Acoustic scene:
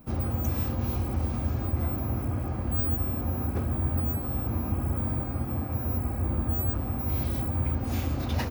bus